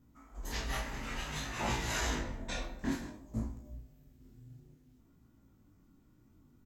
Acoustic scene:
elevator